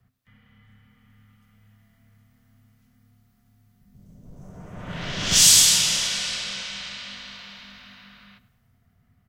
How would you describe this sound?
Cymbal Swell 1
Cymbal played with padded mallets.
Cymbal, Roll, Stereo, Sweep, Swell